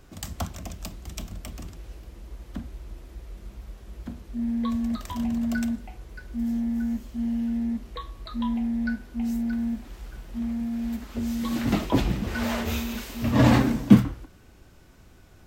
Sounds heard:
keyboard typing, phone ringing, wardrobe drawer open close